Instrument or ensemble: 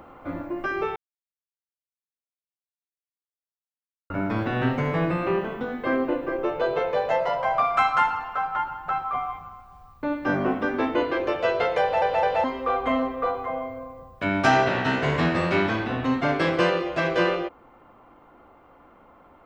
solo piano